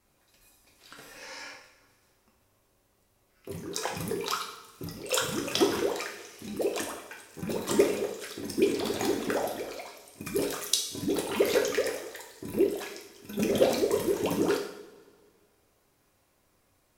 bubbling liquid
A large bucket of water and aluminium tube produced the effect of bubbling
mud, liquid, bubbling, cauldron